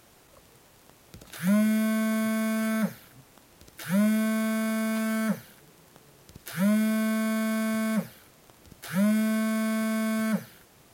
2 Vibrating mobile phone
Vibrating mobile on the table.
CZ, Czech, Mobile, Office, Panska, Vibration